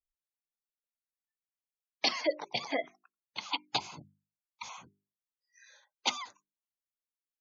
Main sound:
cough